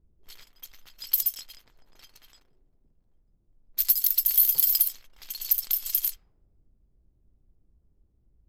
Earring Anklet Payal Jhumka Jewellery
Some jewellery sounds